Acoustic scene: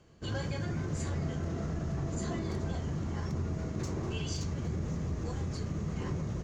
subway